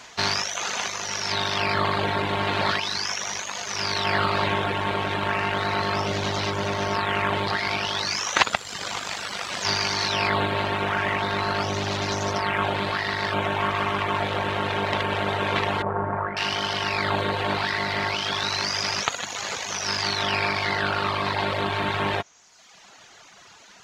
Longwave Radio Tuning
A dual mono recording of a longwave tuner.
mono, noise, static, tuning, off-station, tuner, radio